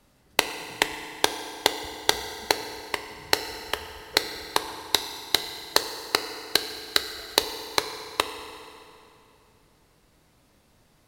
Mysounds HCP Annouck kaleidoscope
This is one of the sounds producted by our class with objects of everyday life.
Pac, Theciyrings, France, Mysounds